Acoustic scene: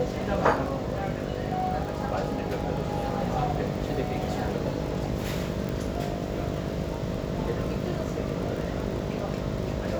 restaurant